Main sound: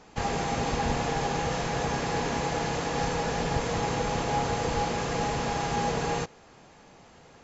fan